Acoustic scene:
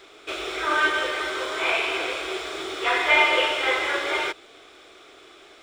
subway